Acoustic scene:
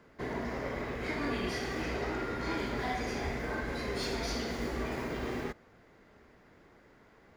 subway station